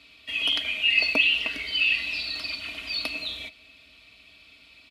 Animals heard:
Red-billed Leiothrix